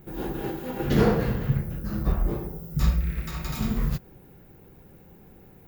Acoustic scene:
elevator